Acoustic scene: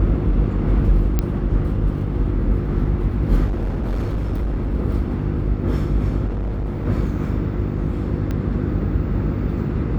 subway